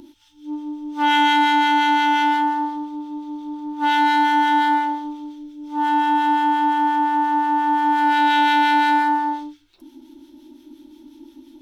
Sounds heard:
wind instrument and woodwind instrument, musical instrument, music